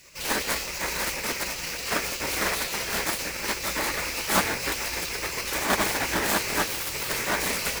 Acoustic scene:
bus